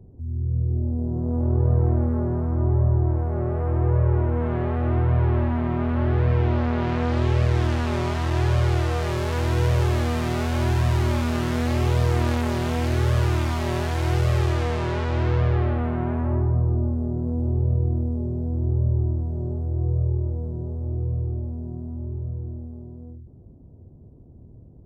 BflatEflat-PulseLong
Pulse made on Roland Juno-60 Synthesizer
80s, effect, Juno-60, pulse, sci-fi, synth